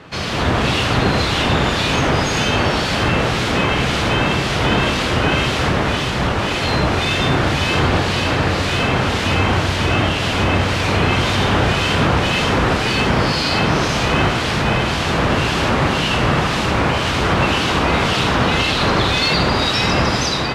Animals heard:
Black-capped Chickadee, Black-throated Blue Warbler, Brown Creeper, Ovenbird, Red-breasted Nuthatch, Winter Wren